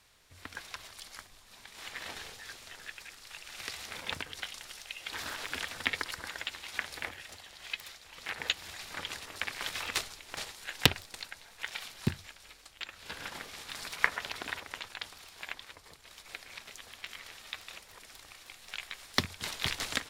rocks rolling and leaf rustle
Foley SFX produced by my me and the other members of my foley class for the jungle car chase segment of the fourth Indiana Jones film.
leaf, rocks